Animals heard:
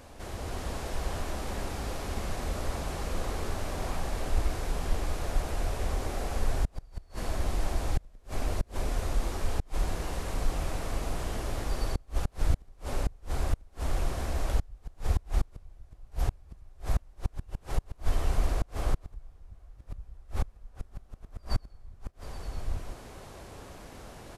Red-winged Blackbird